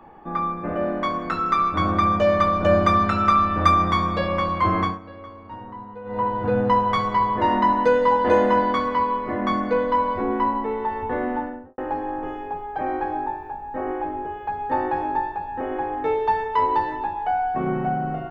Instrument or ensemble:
solo piano